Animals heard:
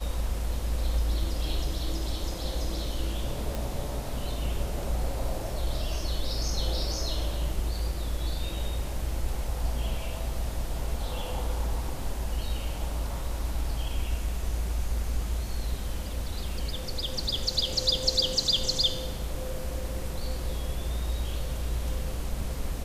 Common Yellowthroat, Eastern Wood pewee, Ovenbird, Red-eyed Vireo